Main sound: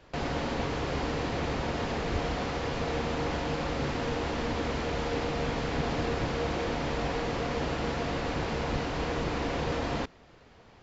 fan